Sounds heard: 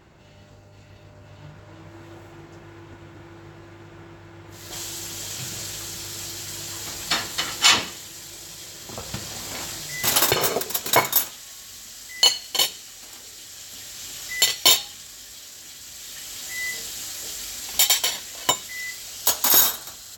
cutlery dishes, microwave, running water